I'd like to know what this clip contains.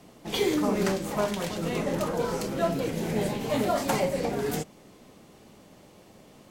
crowd int small medium room blood clinic office quebecois voices Verdun, Montreal, Canada
clinic, int, medium, quebecois, room